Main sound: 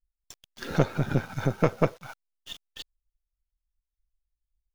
laughter